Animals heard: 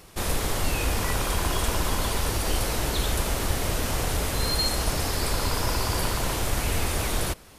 Hermit Thrush, Orange-crowned Warbler